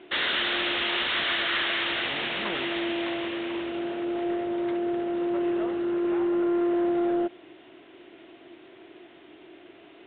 noise of metal scraps being piled on the docks of the Seville harbor. Shure WL183 capsules, Fel preamp, Olympus LS10 recorder. Recorded in the port of Seville during the filming of the documentary 'El caracol y el laberinto' (The Snail and the labyrinth), directed by Wilson Osorio for Minimal Films. Thanks are due to the port authority for permission to access the site to record, and in particular to the friendly crane operator